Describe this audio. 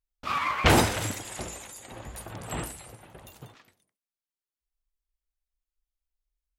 Layered car crash sound effect. Created using a noise box (Quality Street) filled with grit, broken glass and other bits and bobs. Also used a recording of a metal filing cabinet being hit for that metallic impact.